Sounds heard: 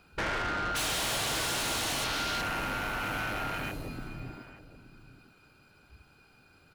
subway and metro and underground, rail transport, vehicle